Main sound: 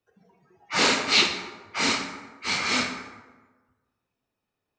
sniff